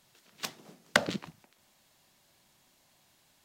This sound might be suitable when dirt or stones are shovelled away.
stone, mud, wet, outdoor, ground, throw, digging, dirt, agaxly, dig, shovel